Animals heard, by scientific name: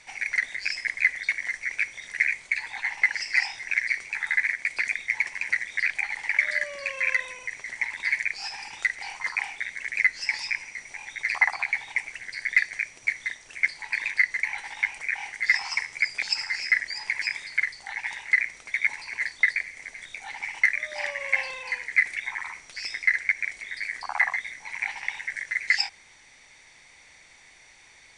Boana raniceps, Dendropsophus minutus, Dendropsophus nanus, Phyllomedusa sauvagii, Physalaemus albonotatus